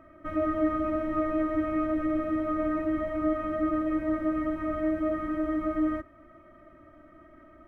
ambience 03 lightgrey
Sound 3/4, the second highest note - thus light grey, of my epic ambience pack.
Created in Audacity by recording 4 strings of a violine, slowing down tempo, boosting bass frequencies with an equalizer and finally paulstretch. Silence has been truncated and endings are faded.
thrill, ambient, dramatic, atmosphere, suspense, drone, deaf, speechless, atmos, ambiance, tension, space, ambience, numb, soundscape